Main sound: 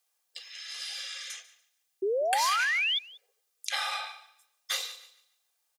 sneeze